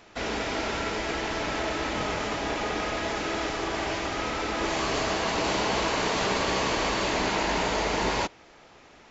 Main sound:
fan